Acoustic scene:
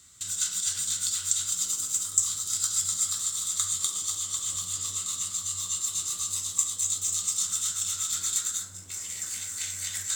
restroom